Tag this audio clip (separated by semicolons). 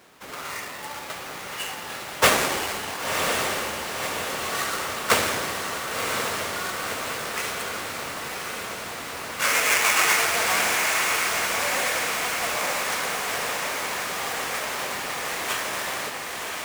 courtyard; ambience; engine; people; field-recording; poznan; car; poland; voices